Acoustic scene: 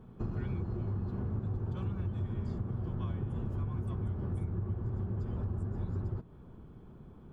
car